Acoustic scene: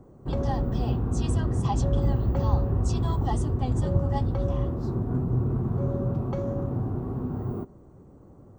car